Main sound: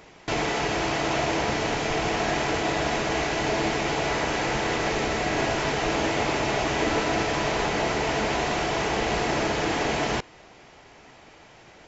fan